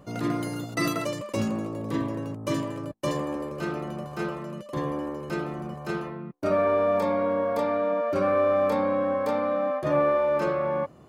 Brief 27 seconds demo of "The Godfather Waltz" (Nino Rota).
Banjodoline is a Virtual Banjo and Mandolin VST, VST3 and Audio Unit plugin software, including a Mandocello, Mandola, Octave Mandolin, Banjolin and Electric Mandolin fretted stringed instruments emulation.
banjo, banjodoline, bluegrass, crosspicking, electric-mandolin, flute, folk, mandola, mandolin-audiounit, vsti